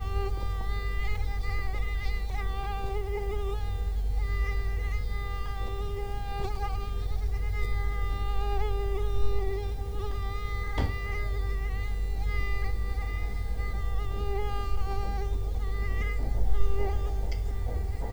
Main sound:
mosquito